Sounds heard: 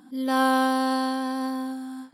female singing, singing, human voice